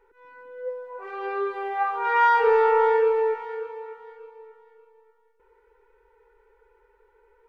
An effected trumpet.
fx, trumpet